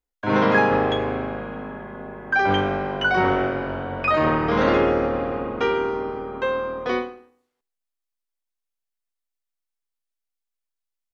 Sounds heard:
piano, keyboard (musical), musical instrument, music